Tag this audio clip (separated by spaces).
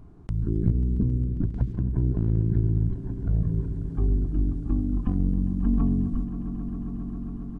Groove Music